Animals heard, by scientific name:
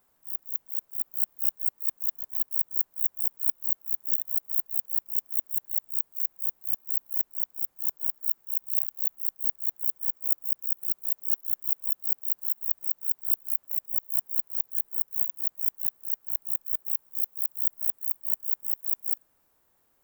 Metrioptera buyssoni